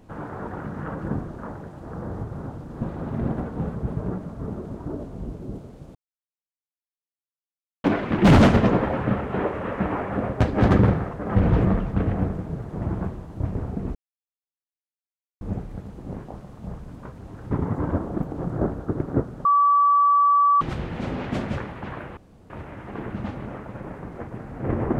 3 Hoar's thunders
no-rain, hoar, thunder